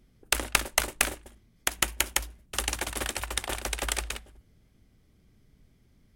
keyboard sounds
The sounds of typing on a plastic computer keyboard that becomes increasingly aggravated until the keyboard is being pounded on and smashed with fists and face, but you can't really hear the difference.
typing, keyboard, pounding, hitting, angry